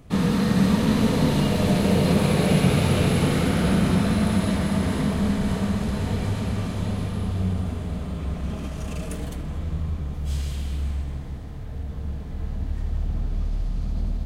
19.08.2011: twentieth day of ethnographic research about truck drivers culture. Hamburg in Germany. The noise made by huge container crane. The yard of sud west terminal in the river port in Hamburg.